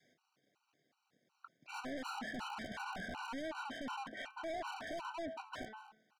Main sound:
laughter